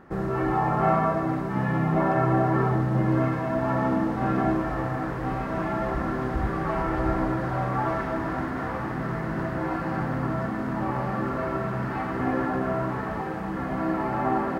Church Bells, Borgweg, Hamburg, Germany 25th December Christmas
Church bells recorded with Zoom H-1 in Borgweg, Hamburg, Germany in 25th of December 2013.
bell, bells, borgweg, cathedral, christmas, church, church-bell, church-bells, clanging, deutschland, dome, germany, hamburg, ringing